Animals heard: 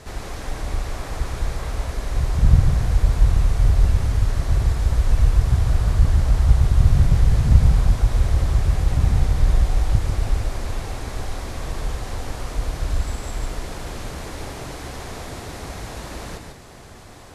unidentified bird